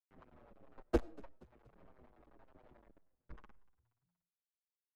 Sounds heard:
wardrobe drawer open close